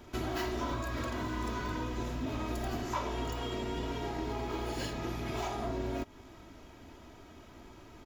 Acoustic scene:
cafe